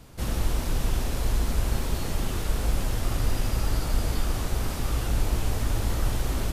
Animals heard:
Dark-eyed Junco